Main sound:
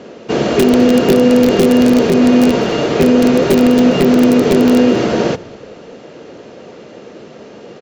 slide rail